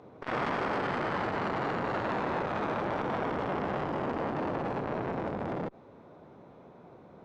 retro video-game 8-bit explosion